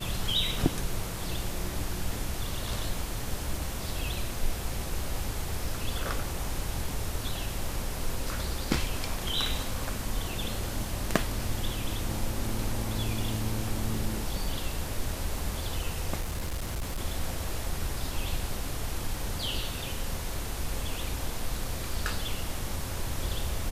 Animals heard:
Blue-headed Vireo, Red-eyed Vireo